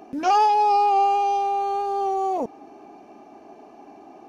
nooo with formant shift 2
request, long-no